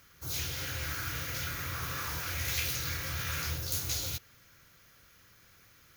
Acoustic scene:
restroom